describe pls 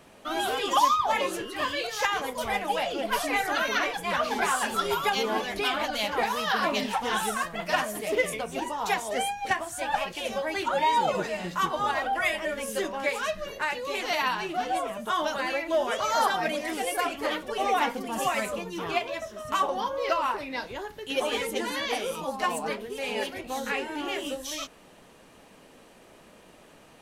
Shrieks and Squeals
Recording of six women chatting excitedly among themselves. Recorded on a portable MiniDisc machine for a theatre production.
Shrieks, Squeals, Excited-Voices